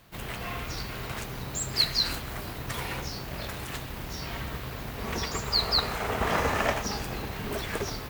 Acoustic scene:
park